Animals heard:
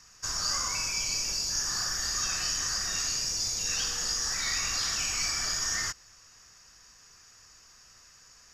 Cinereous Tinamou, Hauxwell's Thrush